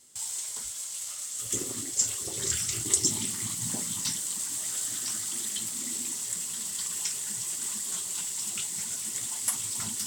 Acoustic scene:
kitchen